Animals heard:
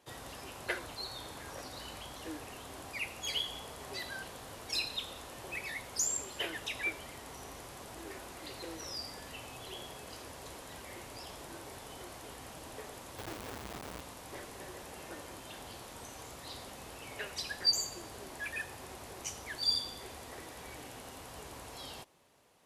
Gray Catbird